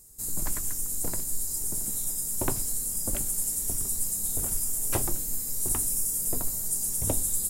Jungle Walking on wood Choco
Walking on a wooden bridge at Choco, Colombia